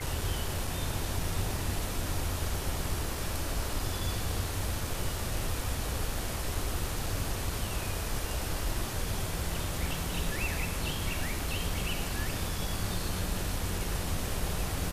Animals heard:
Black-headed Grosbeak